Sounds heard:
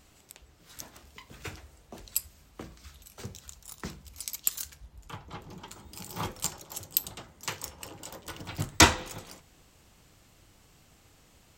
door open close, footsteps, keychain